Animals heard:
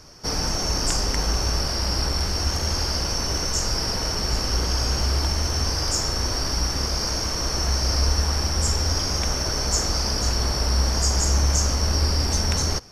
Rufous-capped Warbler